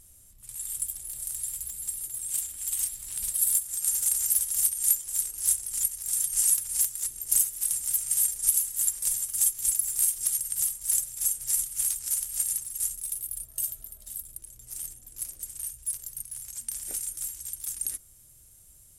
sound of falling money
sound of falling coins
som de moedas
Gravado para a disciplina de Captação e Edição de Áudio do curso Rádio, TV e Internet, Universidade Anhembi Morumbi. São Paulo-SP. Brasil.